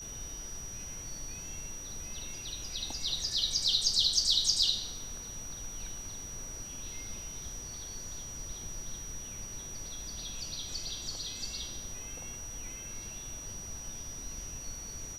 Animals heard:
Black-throated Green Warbler, Ovenbird, Red-breasted Nuthatch